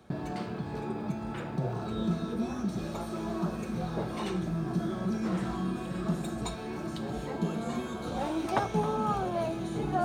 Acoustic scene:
restaurant